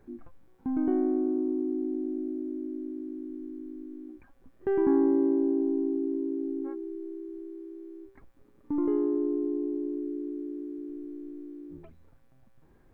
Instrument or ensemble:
electric guitar